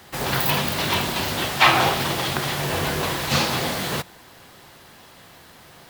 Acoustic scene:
elevator